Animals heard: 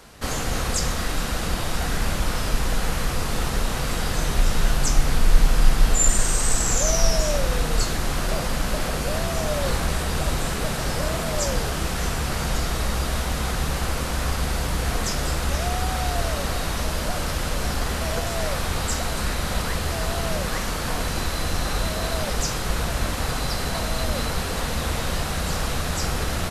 Rufous-tailed Hummingbird